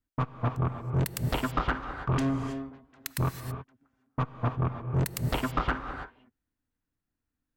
Massive Loop -49
An weird experimental loop with a minimal and melodic touch created with Massive within Reaktor from Native Instruments. Mastered with several plugins within Wavelab.
drumloop, experimental, minimal, 120bpm, loop